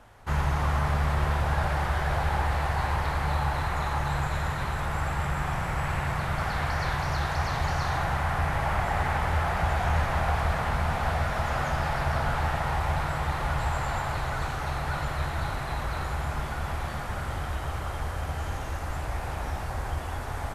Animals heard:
Northern Cardinal, Ovenbird